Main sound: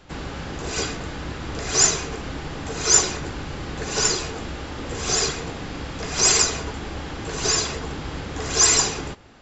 slide rail